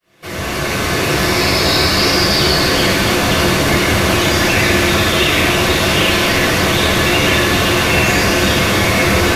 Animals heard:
Black-headed Grosbeak, Orange-crowned Warbler